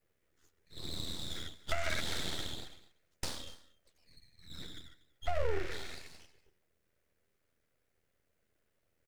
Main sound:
sigh